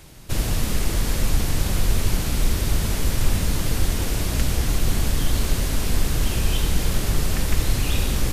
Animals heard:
Red-eyed Vireo